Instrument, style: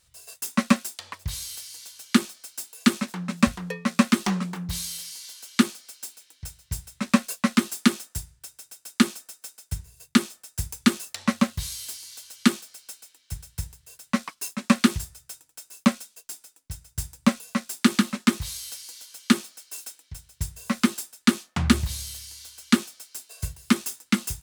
drum kit, rock